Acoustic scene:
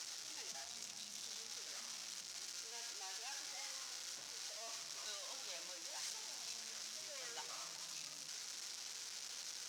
crowded indoor